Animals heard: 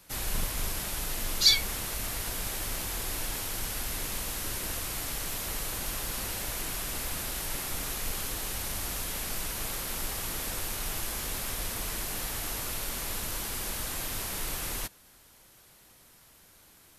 Hawaii Amakihi